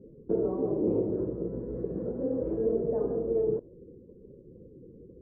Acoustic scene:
cafe